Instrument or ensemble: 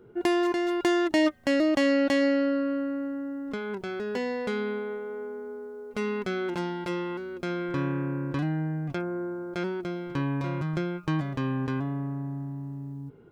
acoustic guitar